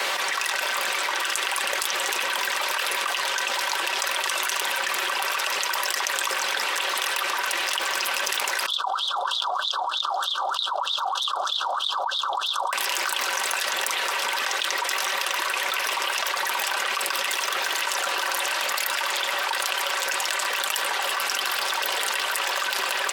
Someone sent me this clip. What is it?
Waterstream, small
A little brook with water as flowing.